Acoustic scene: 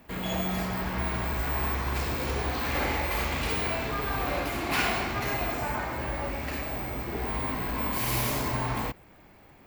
cafe